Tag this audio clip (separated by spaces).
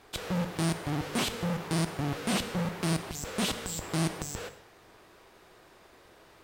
analogue electronic loop loopable Mute-Synth-2 Mute-Synth-II rhythm rhythmic seamless-loop synth-percussion